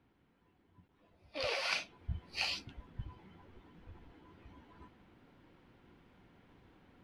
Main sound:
sniff